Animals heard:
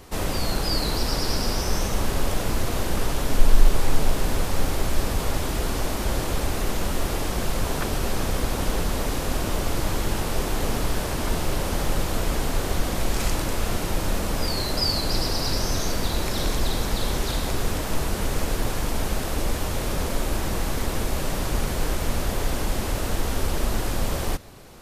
Black-throated Blue Warbler, Ovenbird